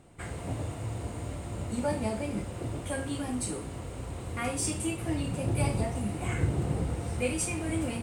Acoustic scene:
subway